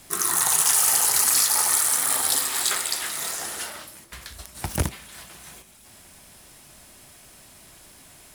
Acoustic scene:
restroom